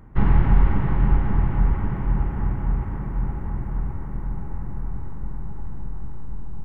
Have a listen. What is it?
Hardcore boom 3
A deep classic hardcore with a noise head produced with Sonic Charge's MicroTonic VST on a bed of reverb. Dark and evil with much bass in it!
boom, big, reverb, hardcore